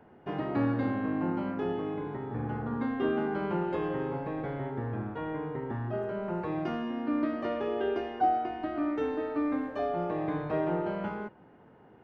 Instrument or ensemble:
solo piano